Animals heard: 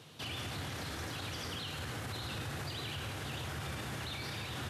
Red-eyed Vireo